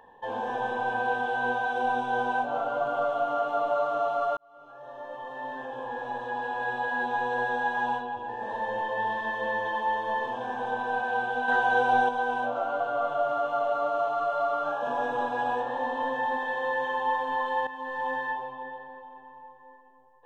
Mixed Choir 3 voices
I Played a simple cadence phrase with choir sound. First Women, then added men tenor and men base, then together all in one pack. 3 voicings. Done in Music studio.
Mixed-choir, cathedral, choir, men-women-choir